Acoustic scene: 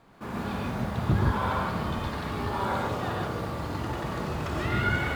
residential area